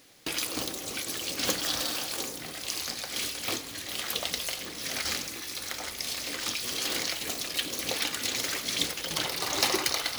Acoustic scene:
kitchen